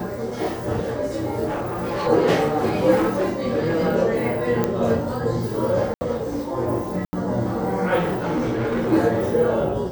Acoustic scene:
crowded indoor